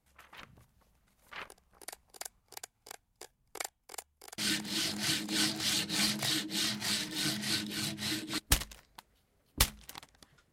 Soundscape GEMSEtoy Eloise
After listening to mySounds from our partner school Eloise made a selection to create a Soundscape